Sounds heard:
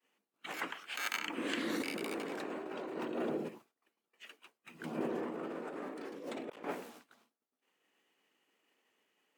door, truck, domestic sounds and home sounds, motor vehicle (road), vehicle